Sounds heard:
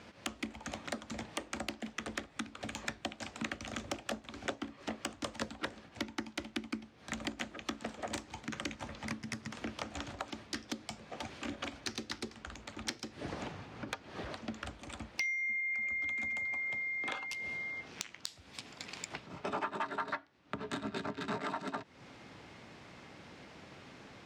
keyboard typing, phone ringing